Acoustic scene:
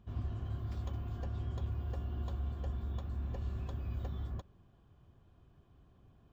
bus